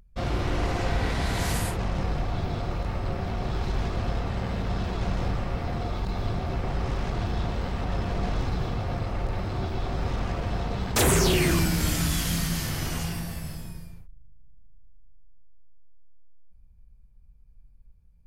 Hyperdrive Sound Effect 2
Another hyperdrive/warpdrive-esque sound effect. Actually, this is my original hyperdrive sound effect, with a bunch of other sounds overlapped on top, with a completely different running loop, which begins being loopable about 11 seconds in. Mostly made in Audacity, with some machinery noises recorded from around my house, and of course the first hyperdrive sound. Have fun!
warp, space, spaceship, sci-fi, hyperdrive